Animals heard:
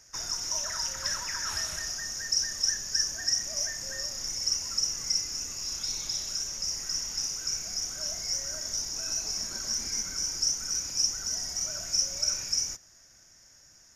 Dusky-capped Greenlet, Gray Antwren, Hauxwell's Thrush, Plumbeous Pigeon, Pygmy Antwren, Thrush-like Wren, White-lored Tyrannulet, Wing-barred Piprites